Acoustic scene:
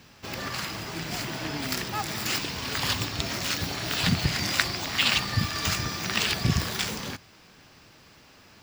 park